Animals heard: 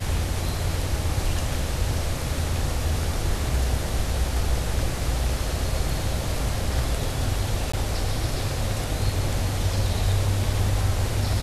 American Goldfinch, Eastern Wood-Pewee